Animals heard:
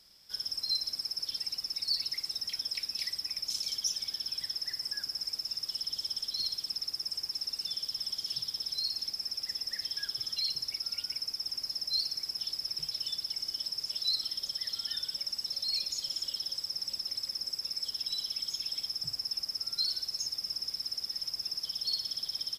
Gray-backed Camaroptera, Vitelline Masked-Weaver